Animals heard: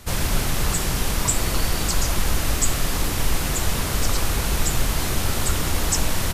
Black-throated Green Warbler